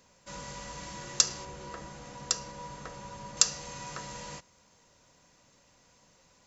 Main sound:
valve